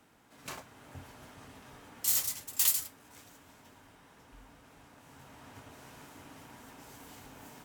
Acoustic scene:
kitchen